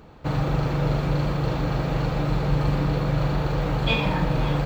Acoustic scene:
elevator